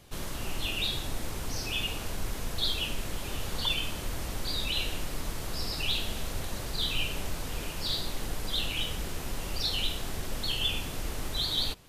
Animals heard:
Red-eyed Vireo